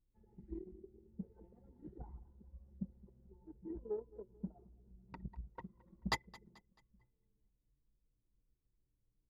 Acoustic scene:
crowded indoor